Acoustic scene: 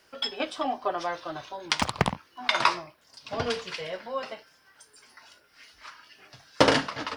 kitchen